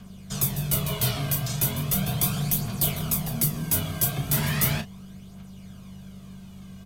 trip hammer
groovy, percs, beats, r, funky